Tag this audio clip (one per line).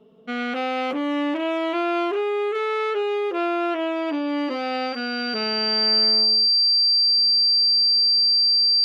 tenor
scale
Aminor
good-sounds
sax
neumann-U87